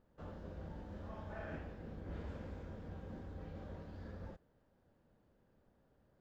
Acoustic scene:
crowded indoor